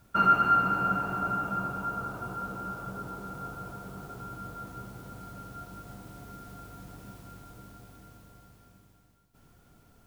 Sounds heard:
piano, keyboard (musical), musical instrument, music